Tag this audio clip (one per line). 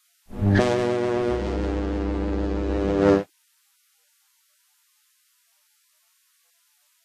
transportation
shore
horn
fog
warning
foley